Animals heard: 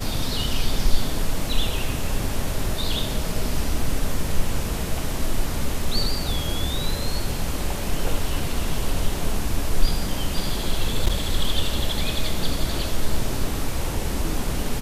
Eastern Wood pewee, Hairy Woodpecker, Ovenbird, Red-eyed Vireo